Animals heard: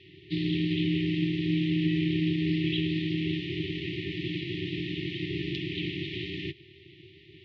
Black-throated Blue Warbler, Red-eyed Vireo